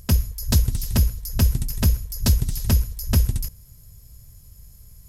drum loop 138 bpm
loop, 02